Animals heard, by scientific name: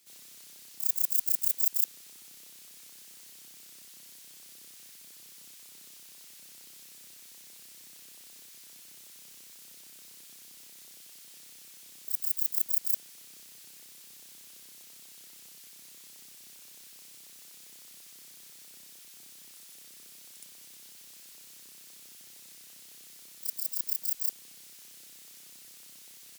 Modestana ebneri